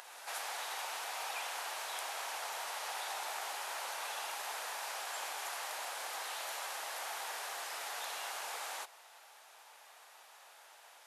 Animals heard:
Red-eyed Vireo